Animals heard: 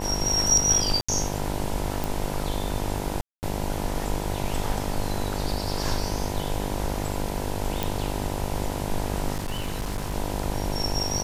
Black-throated Blue Warbler, Black-throated Green Warbler, Blue-headed Vireo